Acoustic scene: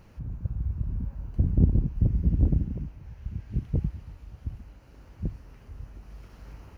park